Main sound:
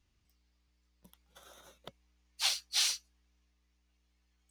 sniff